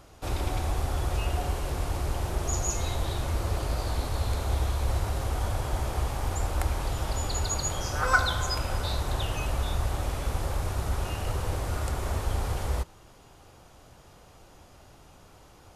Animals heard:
Belted Kingfisher, Black-capped Chickadee, Canada Goose, Red-winged Blackbird, Song Sparrow